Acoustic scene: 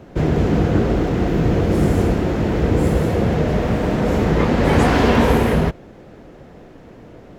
subway